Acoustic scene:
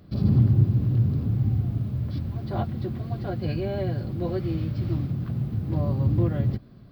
car